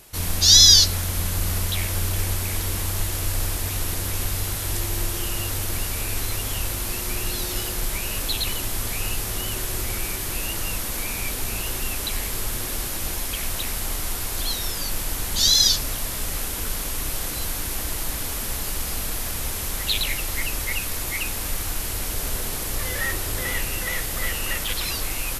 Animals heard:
Erckel's Francolin, Eurasian Skylark, Hawaii Amakihi, Red-billed Leiothrix